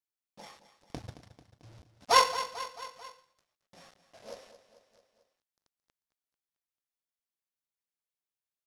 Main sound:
dog bark